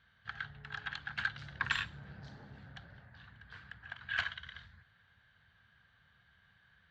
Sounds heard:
keychain